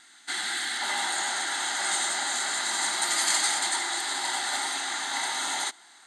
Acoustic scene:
subway